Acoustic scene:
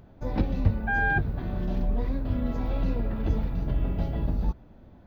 car